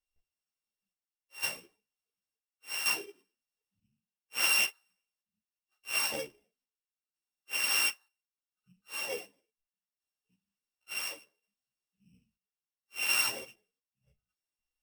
A whooshing sound I made with my voice.
Recorded with a CD-R King PC Microphone and processed on Adobe Audition.
swhish, swoosh, swosh, whoosh